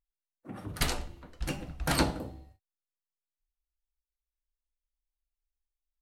cant open
foley recording of me trying to open a locked door. it makes a nice squeaky sound. recorder with zoom h4n.